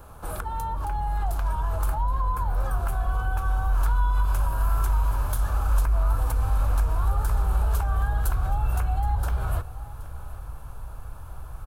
Nos portamos bien, no somos putas. Canto de una mujer que aplaude mientras se aleja. Nosotras decidimos como nos vestimos con una sirena de fondo. Fuera la iglesia, de todas las escuelas.